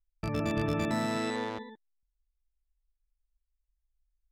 00-Game Load
This sound plays when you select Galaga Arrangement Resurrection in the Arcade room of the Namco Museum in Namco Revenges. Created using OpenMPT 1.25.04.00